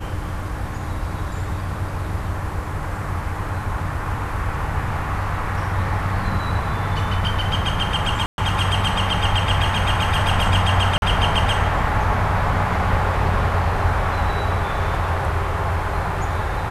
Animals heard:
Black-capped Chickadee, Northern Flicker